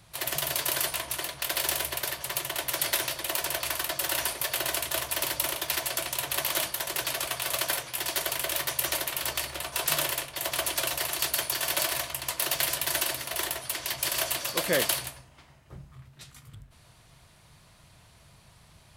In Man of La Mancha a moving stairway descends to the stage. I made a loop of chain hung over a catwalk railing, and running over a peace of conduit. I recorded the sound as a stage hand ran the chain over the rail. Chains Reversed is the reversed version. I played both versions at the same time and stopped it with the Stairway down sound.
Catwalk, ManOfLaMancha, Moving, Stairway